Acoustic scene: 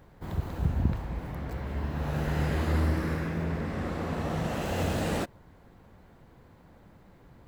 street